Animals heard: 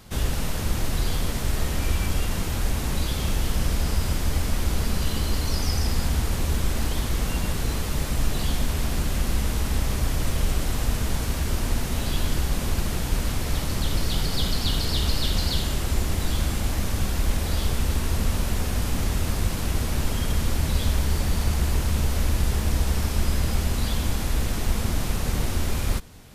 Black-throated Green Warbler, Golden-crowned Kinglet, Hermit Thrush, Ovenbird, Yellow-bellied Flycatcher, Yellow-rumped Warbler